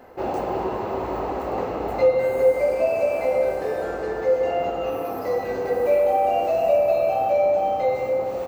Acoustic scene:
subway station